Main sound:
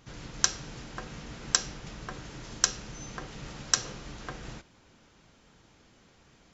valve